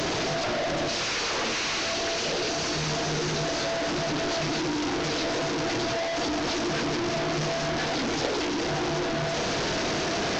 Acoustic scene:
elevator